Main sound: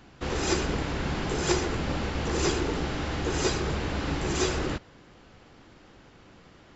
slide rail